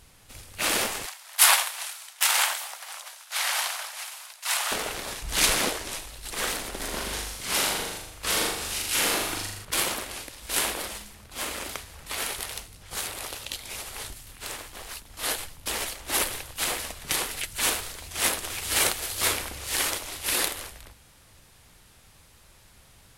Snow and dryLeaves03
Various footsteps in snow and dryleaves